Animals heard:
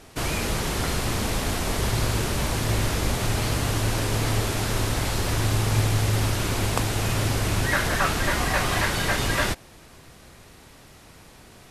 Colombian Chachalaca